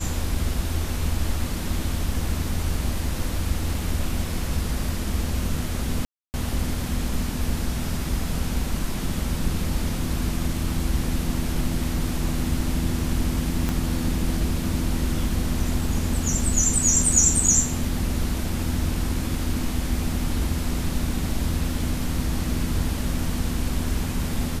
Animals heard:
Black-and-white Warbler